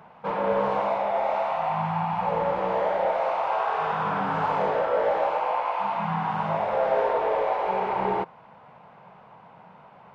ambient, tense soundscapes and rumbles based on ambient/soundfield microphone recording inside a running train.
cinematic, subway, rumble, noise, processed, electronic, ambience, reverb, metro, theatre, atmosphere, dark, intro, eerie, strange, train, sci-fi, soundscape